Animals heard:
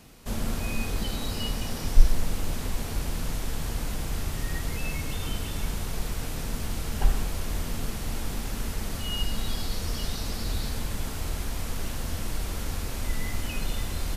Common Yellowthroat, Hermit Thrush, Northern Parula